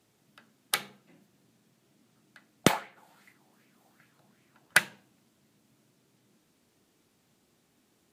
Lightswitch On Off
Turning a light switch on and off.
flip, light, switch, switched, switches, switching, turned, turns